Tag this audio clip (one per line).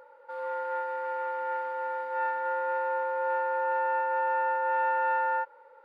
smith
howie
multiphonic
sax